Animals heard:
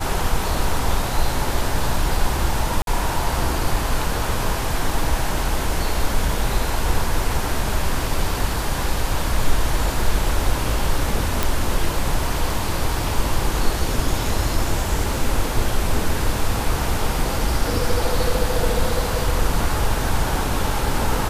Blackburnian Warbler, Eastern Wood pewee, Pine Warbler